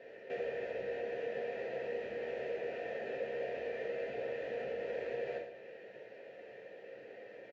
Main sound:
fan